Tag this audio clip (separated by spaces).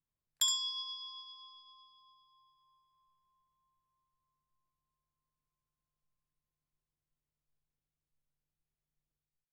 bell bright hand instrument percussion